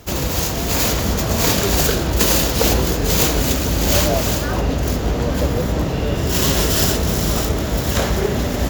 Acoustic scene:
residential area